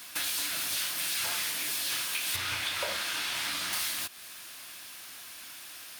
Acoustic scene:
restroom